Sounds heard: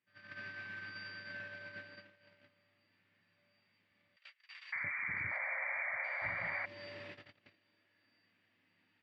bell ringing, vacuum cleaner